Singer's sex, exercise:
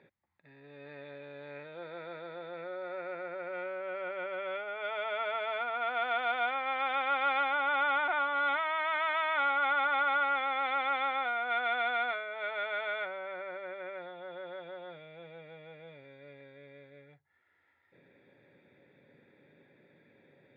male, scales